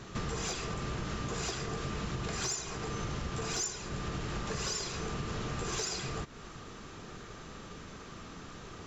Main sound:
slide rail